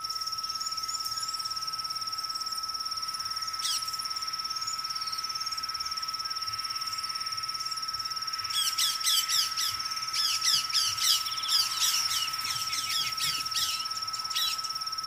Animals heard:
Red-cheeked Cordonbleu, White-rumped Shrike